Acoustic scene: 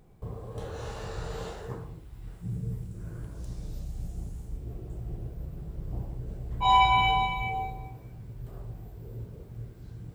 elevator